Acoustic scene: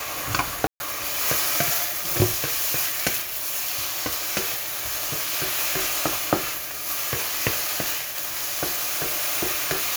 kitchen